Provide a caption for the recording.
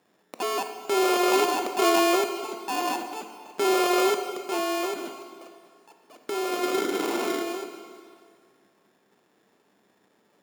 An Electribe EA1 playing some notes through a Nord Modular and other effects.
nord, noise, glitch, digital, synth, modular, electribe